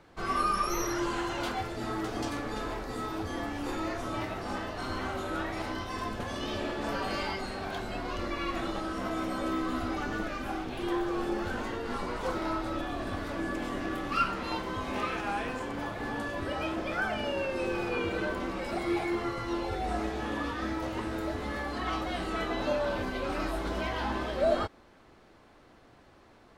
Merry Go Round
Ambient sounds around the Merry-Go-Round in Griffith Park, Los Angeles, California. Children playing with the sound of the carousel in the distance. Recorded using a Sony PCM-D50 using the built-in microphones and a wind screen.
Band-Machine, Barrel-Organ, Calliope, Carousel, Field-Recording, Griffith-Park, Merry-Go-Round, Organ, Stereo